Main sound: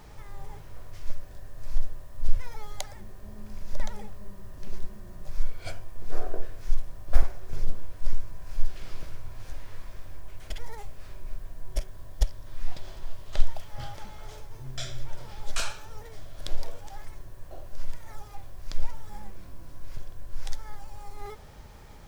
mosquito